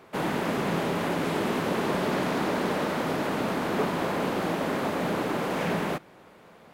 stephanie - the storm 01 - feb 14 - South Portugal
wind, field, recording, ambient, storm